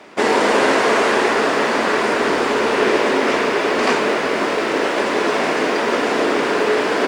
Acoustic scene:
street